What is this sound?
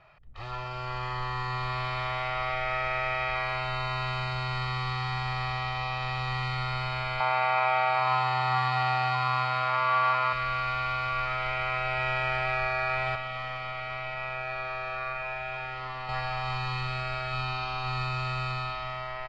A couple different settings on an electric razor to create buzzing sounds.